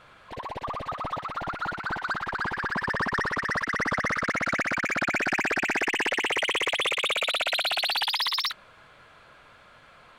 Analog bubbling with the filter going up, made with Waldorf Pulse routed through a Sherman Filterbank.